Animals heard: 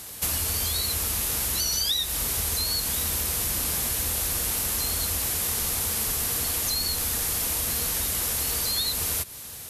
Hawaii Amakihi, Warbling White-eye